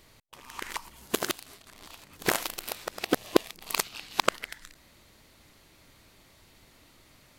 Ice 5 - reverse
Derived From a Wildtrack whilst recording some ambiences
snow, freeze, walk, frost, frozen, footstep, field-recording, foot, winter, crack, BREAK, cold, effect, step, sound, ice